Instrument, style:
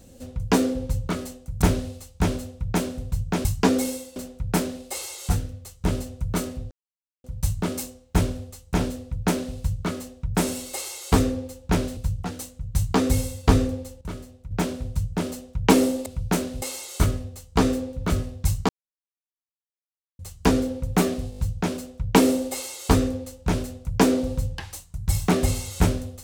drum kit, neworleans